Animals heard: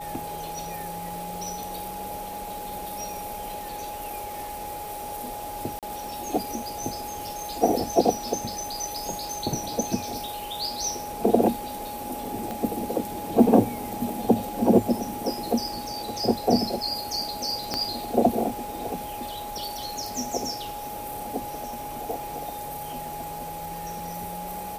Brown Woodland-Warbler, Cinnamon-chested Bee-eater, Waller's Starling